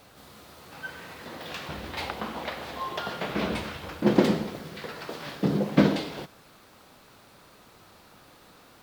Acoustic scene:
elevator